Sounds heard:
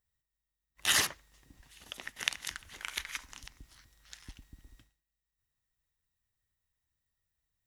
crumpling and crinkling, tearing